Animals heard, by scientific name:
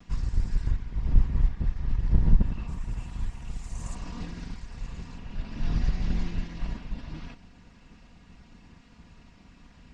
Chorthippus biguttulus